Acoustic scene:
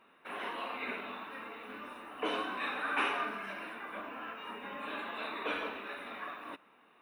cafe